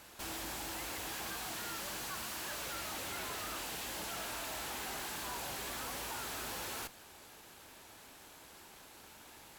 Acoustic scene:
park